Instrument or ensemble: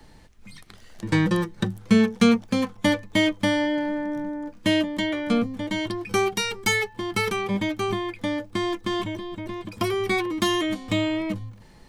acoustic guitar